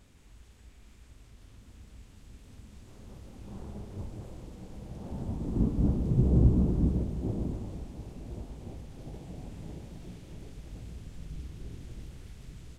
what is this
Thunder and Rain 2
Storm, Thunder